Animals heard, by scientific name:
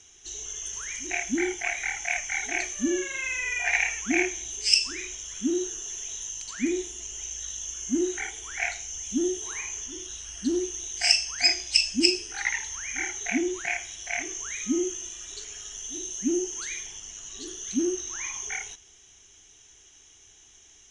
Boana raniceps, Dendropsophus minutus, Dendropsophus nanus, Leptodactylus fuscus, Leptodactylus labyrinthicus, Physalaemus albonotatus